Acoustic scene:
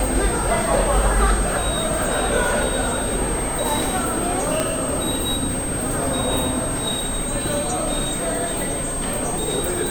subway station